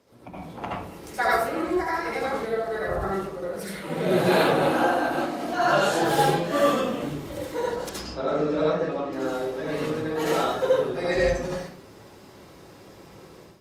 Crowd Small Place
place, crowd